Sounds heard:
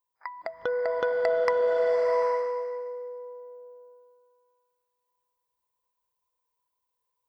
guitar, plucked string instrument, musical instrument, music